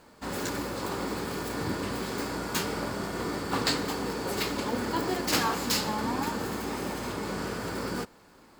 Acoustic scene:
cafe